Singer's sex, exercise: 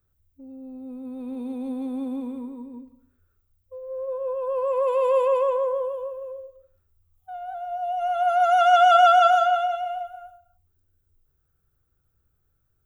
female, long tones